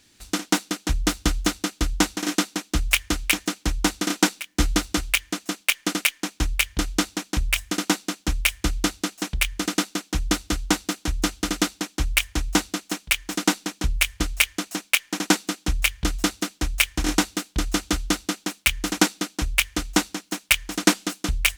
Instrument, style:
drum kit, latin